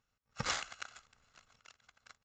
Fleshy Impale Bone Break with Gut Dropping
Took some sounds from a fruit and veggie session in class and built this little SFX.
blood, bone, bones, break, crack, crunch, effects, flesh, gore, horror, horror-effects, horror-fx, leg, limbs, squelch, torso